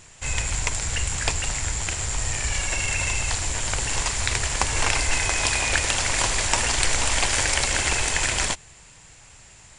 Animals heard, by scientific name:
Leptodactylus podicipinus, Physalaemus albonotatus